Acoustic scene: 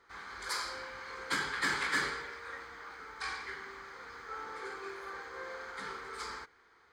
cafe